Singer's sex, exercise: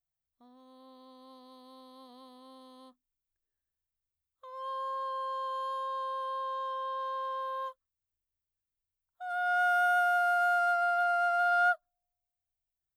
female, long tones